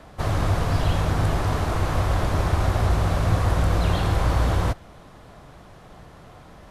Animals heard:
Red-eyed Vireo